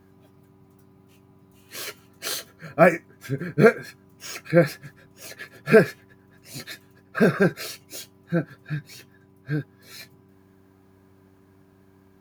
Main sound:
sniff